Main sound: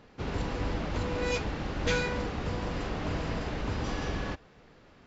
slide rail